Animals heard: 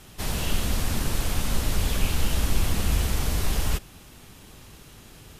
Red-eyed Vireo